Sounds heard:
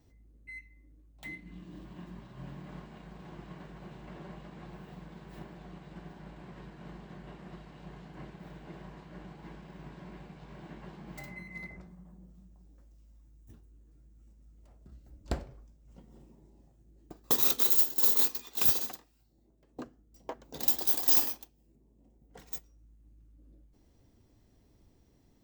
cutlery dishes, microwave, wardrobe drawer open close